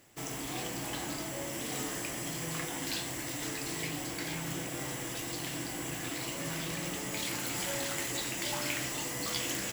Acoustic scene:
restroom